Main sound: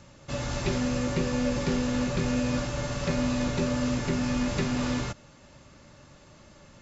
slide rail